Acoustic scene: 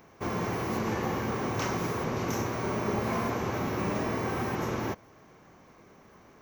cafe